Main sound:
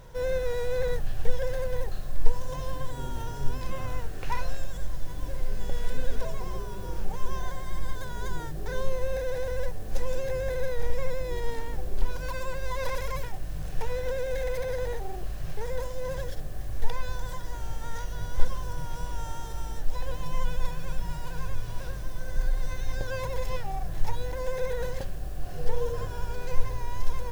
mosquito